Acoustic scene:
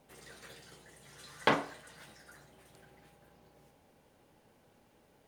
kitchen